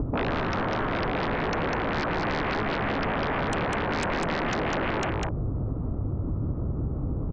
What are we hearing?
calculus acid n kick 120bpm
more 120bpm beats and stuff i made from scratch in Live using midi instruments and the non sample based softsynth phoscyon to build up sounds from waves, then run them through compressors, distorters, destroyers, eqs, and textures.